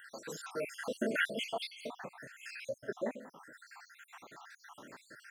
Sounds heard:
laughter, human voice